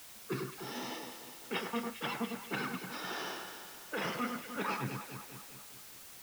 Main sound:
cough